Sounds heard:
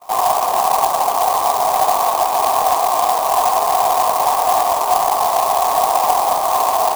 water